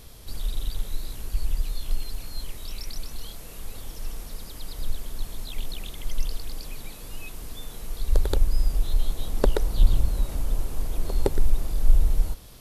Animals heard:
Eurasian Skylark